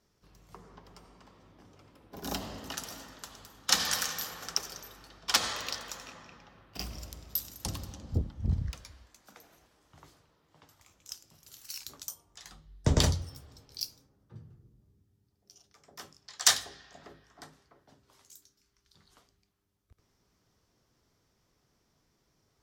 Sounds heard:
door open close, footsteps, keychain